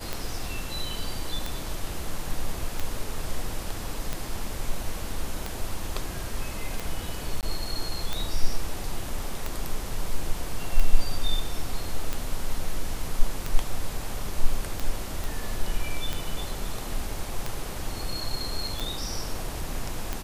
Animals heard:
Black-throated Green Warbler, Hermit Thrush